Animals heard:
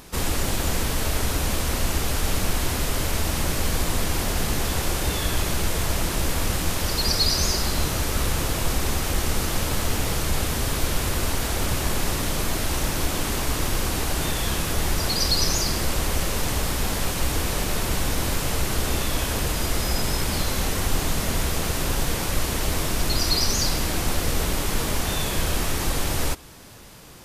Black-throated Green Warbler, Blue Jay, Magnolia Warbler